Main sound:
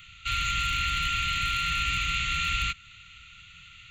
pump